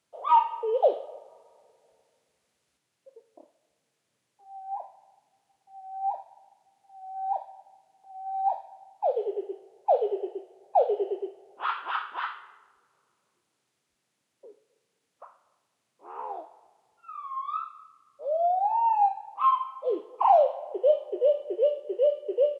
This is a nightingale in a very quiet environment, which is played 4 times slower. The gaps between the verses are removed, otherwise there would be always round about 20 seconds silence. The reverb is natural (no sound effects added), but sounds epic after slow downed with factor 4.
Recording distance to the nightingale was 5-6 meter.